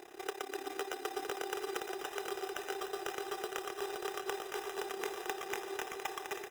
mySound JPPT5 Beatriz
Sounds from objects that are beloved to the participant pupils at Colégio João Paulo II school, Braga, Portugal.
Beatriz, Joao-Paulo-II, percussion